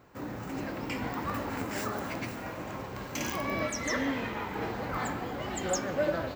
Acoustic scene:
park